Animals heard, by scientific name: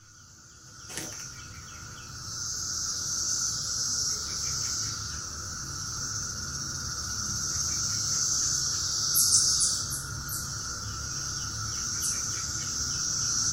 Magicicada septendecim